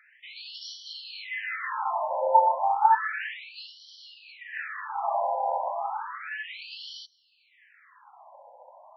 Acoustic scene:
cafe